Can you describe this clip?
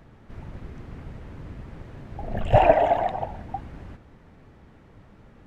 Asp attacks riverside and underwater
The predator asp hunting bleaks in the river.
Riverside recorded with the mic of a Panasonic handycam.
Underwater recorded with the mic of a GoPro Hero 3+ cam.
asp, attack, fish, splash, water